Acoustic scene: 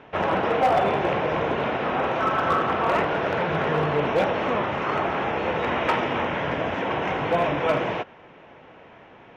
subway station